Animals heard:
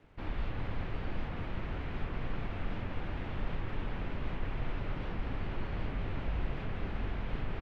Winter Wren